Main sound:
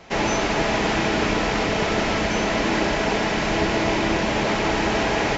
fan